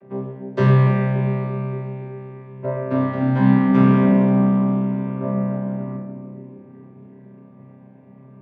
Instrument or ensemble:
solo piano